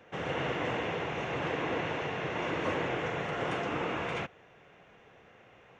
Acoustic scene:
subway